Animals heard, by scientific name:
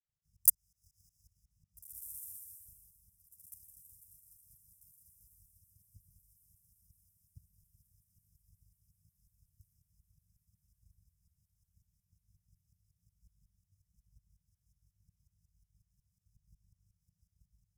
Stenobothrus lineatus